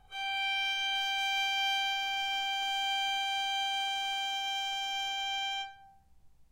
violin arco non vibrato